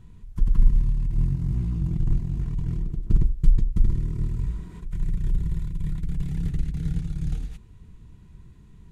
rustle.box-growl 9
recordings of various rustling sounds with a stereo Audio Technica 853A
deep, low, bass, box, rustle, growl, cardboard